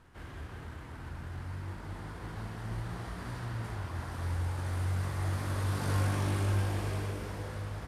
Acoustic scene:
street